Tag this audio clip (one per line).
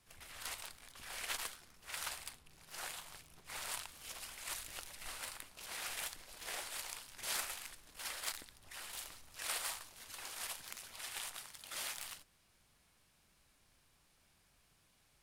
fall
leaves
trees